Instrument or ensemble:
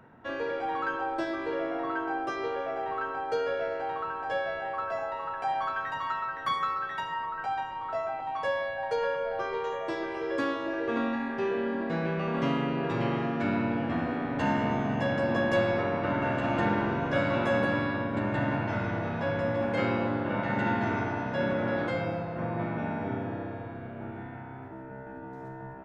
solo piano